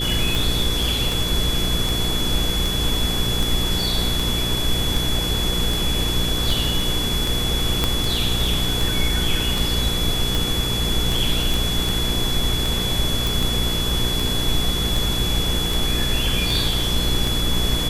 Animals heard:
Blue-headed Vireo, Hermit Thrush